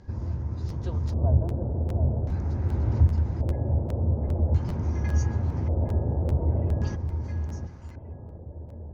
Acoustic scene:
car